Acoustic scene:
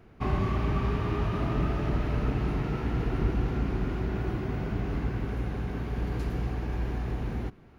subway station